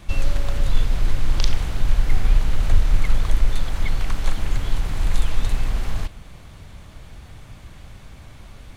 St. Marks NWR Boat-tailed Grackle
A Boat-Tailed Grackle in a Palm Tree near a small boat marina in St. Mark's National Wildlife Refuge, Florida. There are some sounds of human activity in the background.
bird, florida, marina